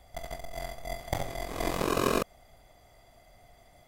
8but Thud
Rising 8-bit hit.
experimental, sfx, 8-bit, hit